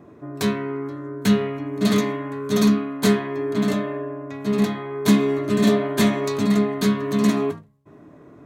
Strum Thump 2
Some parts left over from a Flamenco recording session.